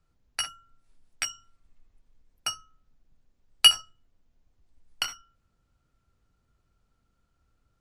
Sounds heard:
glass